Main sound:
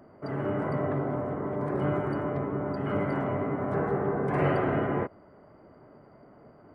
piano